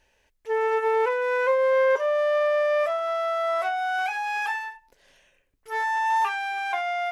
Part of the Good-sounds dataset of monophonic instrumental sounds.
instrument::flute
note::A
good-sounds-id::7031
mode::natural minor
Intentionally played as an example of bad-tempo-legato